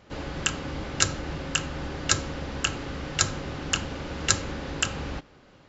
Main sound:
valve